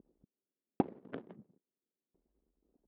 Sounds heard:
shatter, glass